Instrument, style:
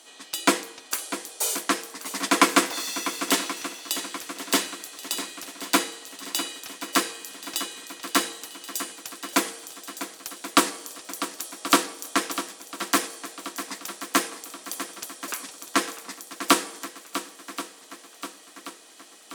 drum kit, funk